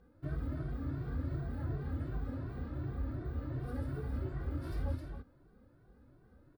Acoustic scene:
bus